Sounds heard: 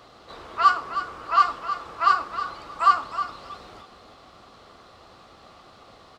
crow, bird, wild animals, animal